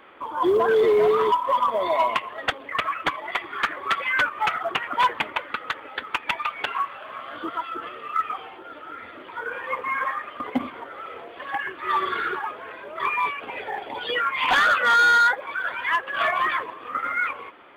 shcool bell Saint-Guinoux
Schoolbell of Saint-Guinoux